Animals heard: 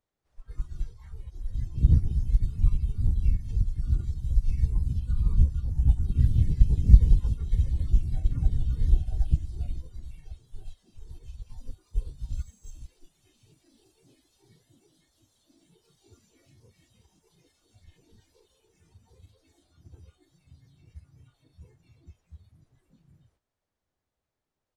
unidentified bird